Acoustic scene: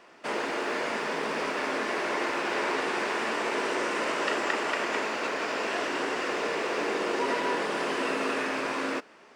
street